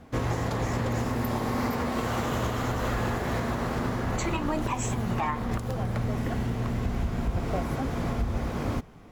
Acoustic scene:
subway station